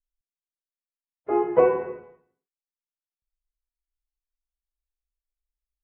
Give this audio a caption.
Message Notification created with a piano.